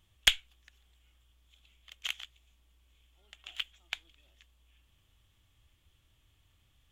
I tried to record a sound of me ejecting and reinserting a Game Boy game - unfortunately, the quality of my microphone has all but destroyed this sound. I'm sure there's a better use that this could be put to, though.